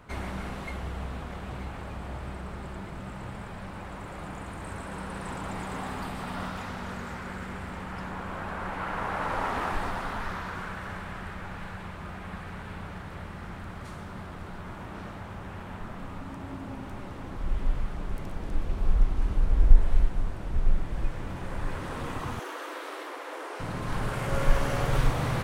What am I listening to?
Waiting at a red light recorded with laptop and Samson USB microphone.